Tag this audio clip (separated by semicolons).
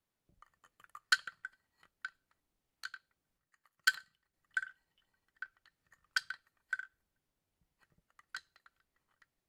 wooden; adpp; mobile; windplay